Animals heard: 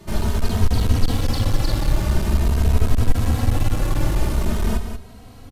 Hermit Thrush, Ovenbird